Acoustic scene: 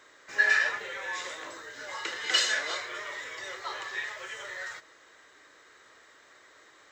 crowded indoor